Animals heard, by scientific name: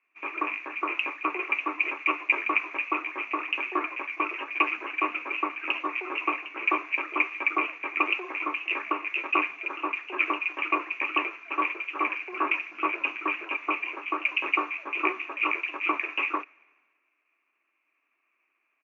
Boana faber, Leptodactylus latrans, Sphaenorhynchus surdus